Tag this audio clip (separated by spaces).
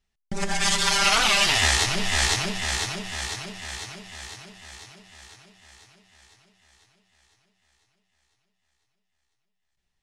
Chime Echo Echoes Eerie Eternity Hollow Overwhelming Terror Whistle